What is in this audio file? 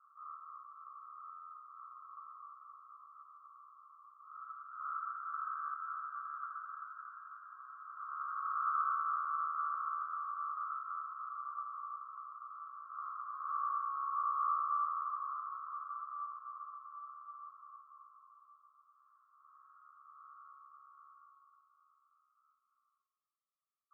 A strange spacy sci-fi sort of sound - part of my Strange and Sci-fi 2 pack which aims to provide sounds for use as backgrounds to music, film, animation, or even games.